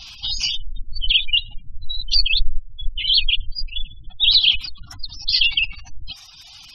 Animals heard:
Ovenbird, Red-eyed Vireo